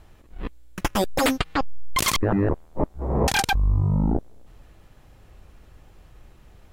An old drum machine played through a Nord Modular and some pitch shifting effects and echos.
modular, drum, idm, digital, sound-design, 808, beat